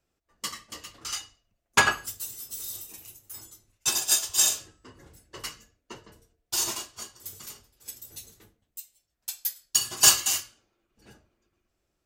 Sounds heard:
cutlery dishes